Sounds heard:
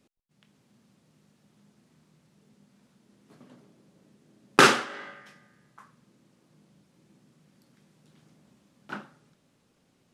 explosion